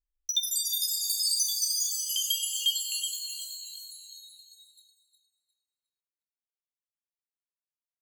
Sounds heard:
chime, bell